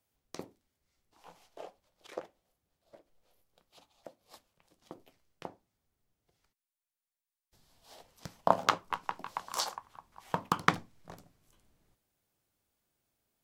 concrete 09d highheels onoff
Putting high heels on/off on concrete. Recorded with a ZOOM H2 in a basement of a house, normalized with Audacity.
footstep, footsteps, step, steps